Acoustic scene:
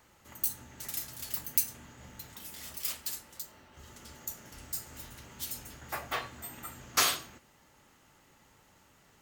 kitchen